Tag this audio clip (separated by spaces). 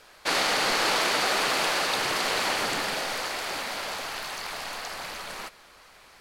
beach field-recording sea shore water waves